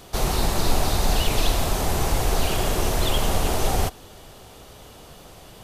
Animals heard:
Ovenbird, Red-eyed Vireo